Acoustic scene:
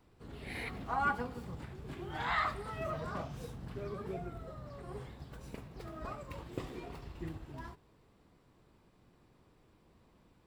park